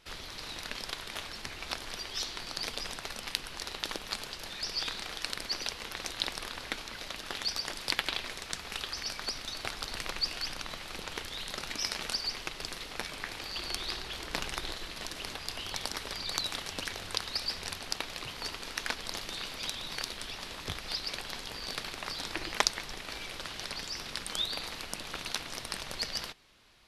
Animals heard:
Hawaii Akepa, Iiwi